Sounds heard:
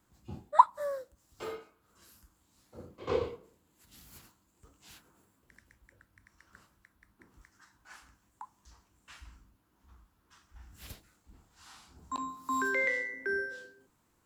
cutlery dishes, footsteps, keyboard typing, phone ringing